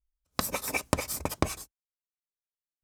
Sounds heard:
writing, domestic sounds and home sounds